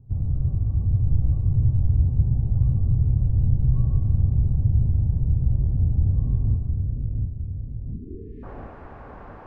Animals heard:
Canada Goose